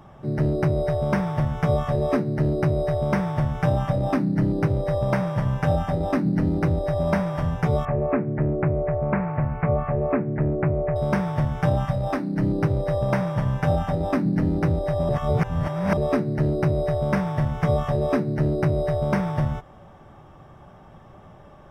8 bit game loop 008 simple mix 1 long 120 bpm
120, 8, 8-bit, 8bit, 8-bits, bass, beat, bit, bpm, drum, electro, electronic, free, game, gameboy, gameloop, gamemusic, loop, loops, mario, music, nintendo, sega, synth